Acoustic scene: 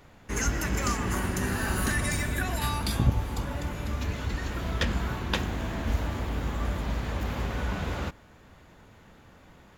street